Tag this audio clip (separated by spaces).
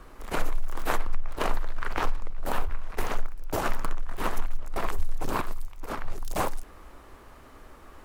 Fast Gate Gravel Lackadaisical Walk